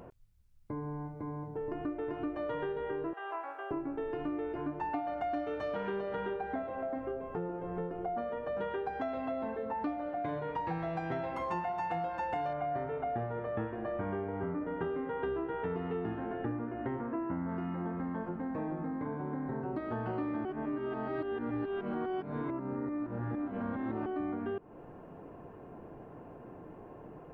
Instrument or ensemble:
solo piano